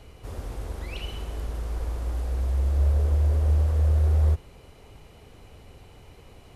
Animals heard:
Great Crested Flycatcher